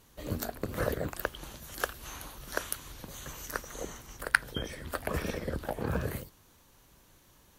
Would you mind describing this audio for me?
Bull Dog Licking Himself 1
My old english bull dog licking himself, recorded up close. Very good for gross monster sounds.